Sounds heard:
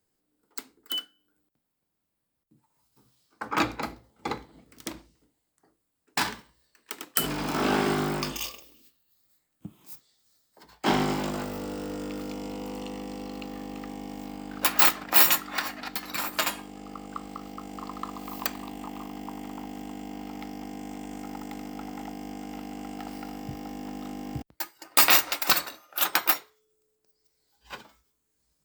coffee machine, cutlery dishes